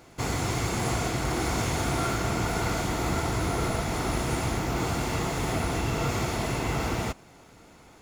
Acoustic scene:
subway